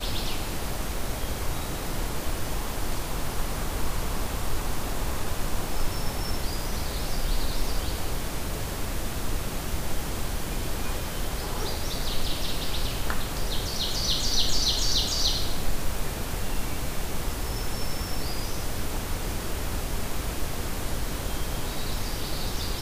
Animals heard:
Black-throated Green Warbler, Common Yellowthroat, Hermit Thrush, Northern Waterthrush, Ovenbird